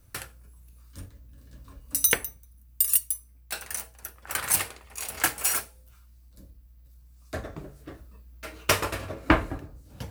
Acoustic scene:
kitchen